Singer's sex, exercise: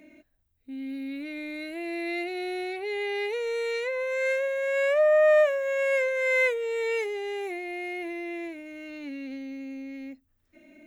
female, scales